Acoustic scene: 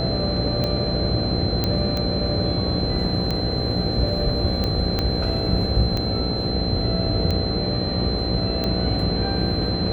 park